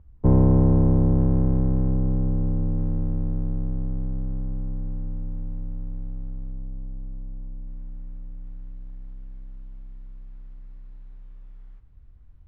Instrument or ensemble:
fm piano